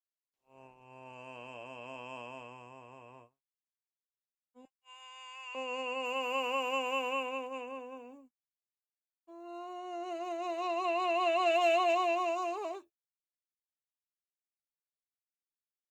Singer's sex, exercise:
male, long tones